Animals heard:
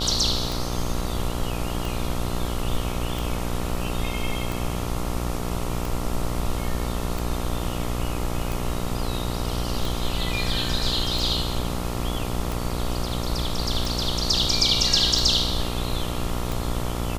Black-throated Blue Warbler, Ovenbird, Red-eyed Vireo, Scarlet Tanager, Veery, Wood Thrush